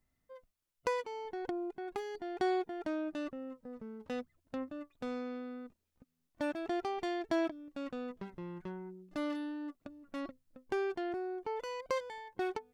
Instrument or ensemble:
acoustic guitar